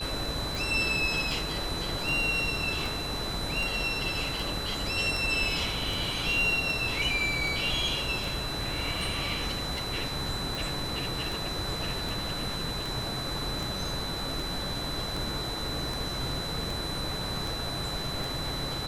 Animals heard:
Yellow-headed Caracara